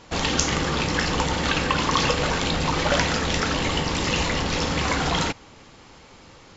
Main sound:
pump